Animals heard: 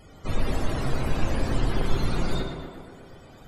Winter Wren